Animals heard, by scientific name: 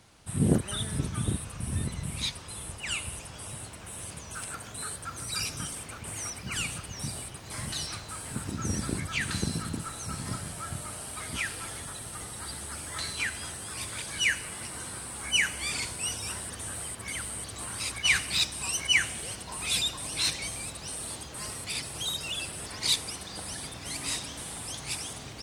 Popplepsalta notialis